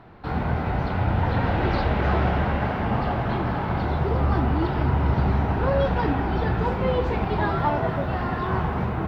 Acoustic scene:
residential area